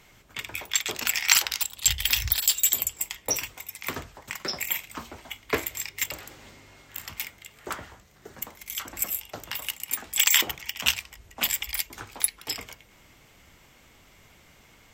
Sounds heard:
footsteps, keychain